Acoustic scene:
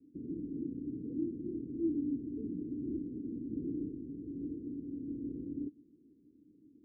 bus